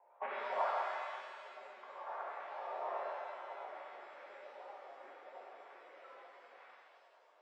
Exploding firework in the distance.
bang, crack, distant, echo, field-recording